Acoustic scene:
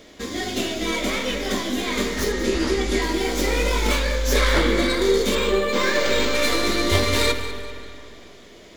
cafe